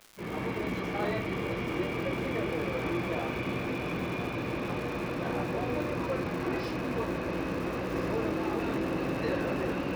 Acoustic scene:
subway